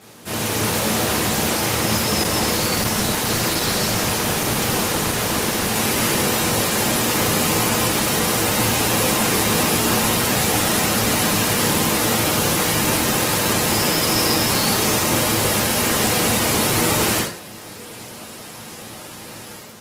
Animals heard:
Black-throated Blue Warbler, Black-throated Green Warbler